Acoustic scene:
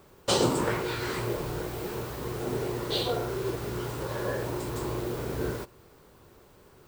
elevator